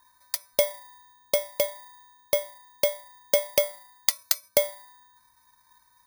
Collective set of recorded hits and a few loops of stuff being hit around; all items from a kitchen.
Domestic, Fork, FX, Hit, Hits, Kitchen, Knife, Loop, Metal, Metallic, Pan, Percussion, Saucepan, Spoon, Wood